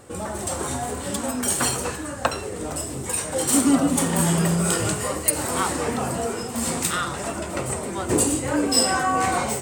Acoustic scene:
restaurant